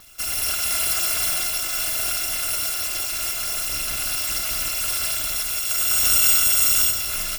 radio receive noise
short wave band receiving noise, recorded true an old solid state radio, ITT made late '70.
radio-noise, AM, tuning, movie-sound, effect, ambient